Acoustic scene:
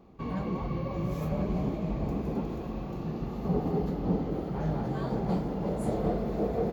subway